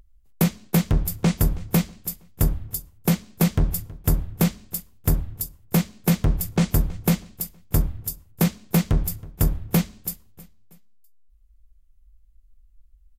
Hip-hop
Rap beat with kicks, hi hats and snares.
rap, decent, kick, drum, music, beat, Hip-Hop